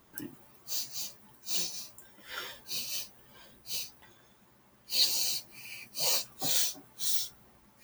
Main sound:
sniff